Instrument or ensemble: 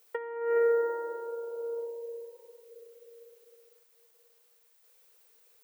folk harp